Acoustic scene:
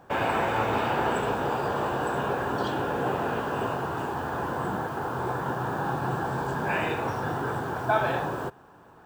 residential area